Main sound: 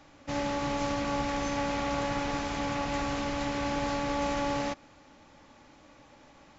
fan